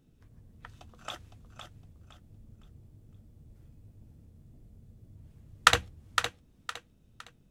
Picking up and Putting Down Object
This can be used for almost anything being picked up and put down on table.
down, Object, Picking, Putting, rotate, up